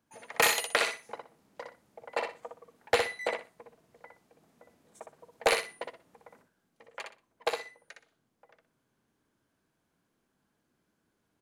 Cabin hook swung against a wooden door. Recorded inside a large wooden goahti at Ylläskaltio hotel in Äkäslompolo, Finland.